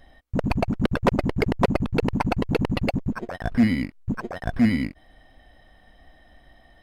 Loveing the Glitches
bending, circuit-bent, coleco, core, experimental, glitch, just-plain-mental, murderbreak, rythmic-distortion